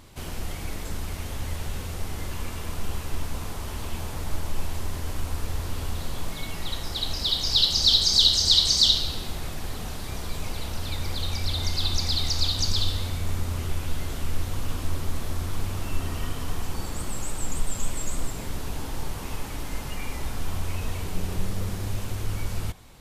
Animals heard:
Black-and-white Warbler, Ovenbird, Rose-breasted Grosbeak, Wood Thrush